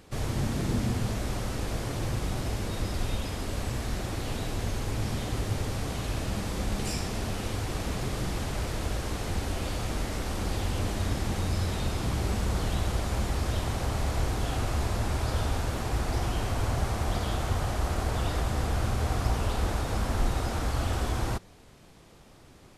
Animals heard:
Song Sparrow, unidentified bird